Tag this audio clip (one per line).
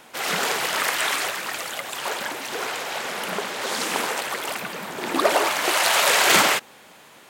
atmosphere
beach
sand
sea
small